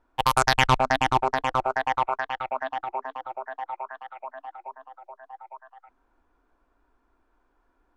its a keeper
acid fx sweep